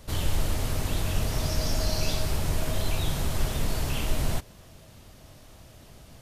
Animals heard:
Chestnut-sided Warbler, Red-eyed Vireo